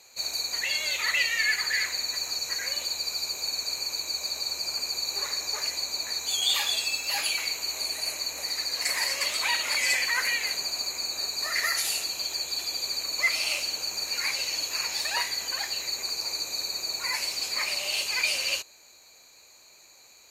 Flying Fox 1
A colony of Flying Foxes jostle for position one night, in the trees at Palm Cove (Queensland, Australia). Pteropus conspicillatus also known as the Spectacled Fruit Bat, lives in Australia's north-eastern west regions of Queensland. It is also found in New Guinea and nearby islands.
Recording chain: Panasonic WM61-A home made binaural mics - Edirol R09HR recorder.